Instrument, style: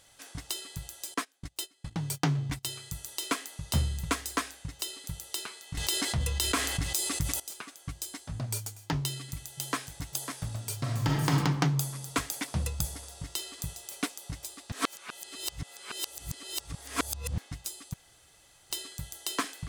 drum kit, latin